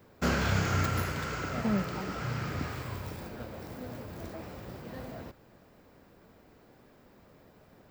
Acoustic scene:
street